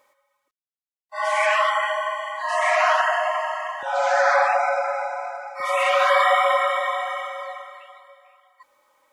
ambient, tense soundscapes and rumbles based on ambient/soundfield microphone recording inside a running train.
sci-fi, noise, strange, ambience, dark, reverb, atmosphere, cinematic, theatre, processed, train, electronic, rumble, soundscape, metro, intro, eerie, subway